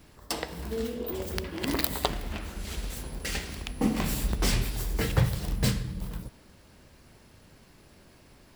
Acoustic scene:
elevator